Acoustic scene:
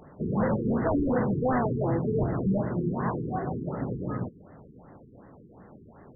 crowded indoor